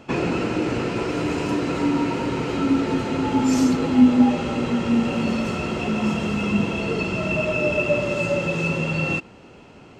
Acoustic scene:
subway